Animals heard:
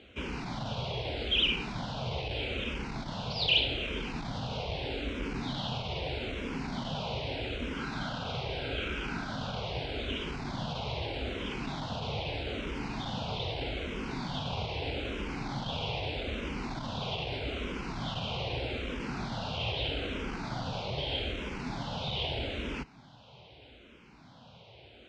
American Crow, Hermit Thrush, Red-eyed Vireo